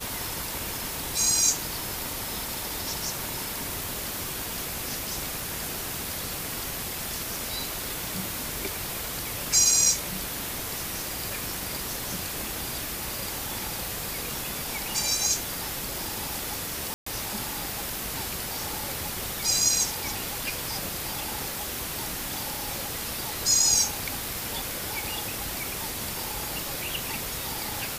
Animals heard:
Gray-backed Camaroptera, Ring-necked Dove